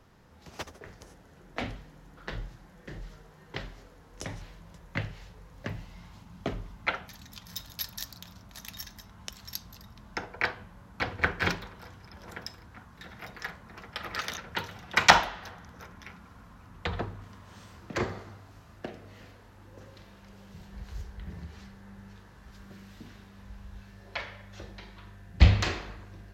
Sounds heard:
door open close, footsteps, keychain